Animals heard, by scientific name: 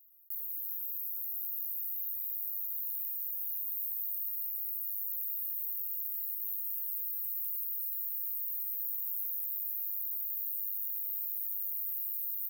Ruspolia nitidula